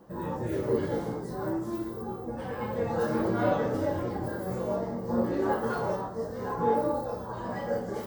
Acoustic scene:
crowded indoor